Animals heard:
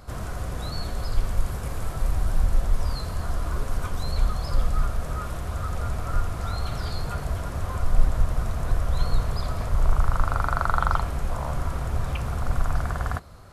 Canada Goose, Common Grackle, Eastern Phoebe, unidentified bird